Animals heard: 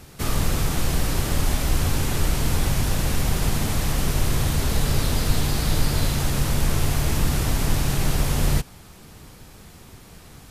American Crow, Ovenbird